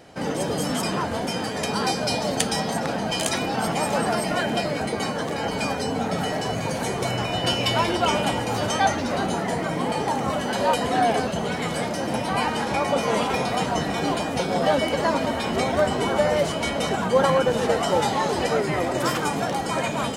Niger, tori, kamelit / Niger, Tuareg market, people, camels, bells, buzz
Tuaregitori, ihmisiä, vilkasta sorinaa kauempana, kamelit mörisevät välillä lähelläkin, kellot kilisevät.
Paikka/Place: Niger/Kyapda
Aika/Date: 03.12.1989
People, Ihmiset, Finnish-Broadcasting-Company, Field-Rrecording, Animals, Yle, Africa, Afrikka